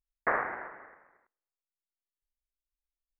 Distant rifle or pistol report. Fully synthed. I tried to capture the sound of distant gunfire in a wide open natural space as best as I can remember it.